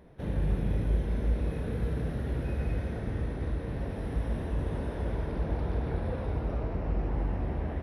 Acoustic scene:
street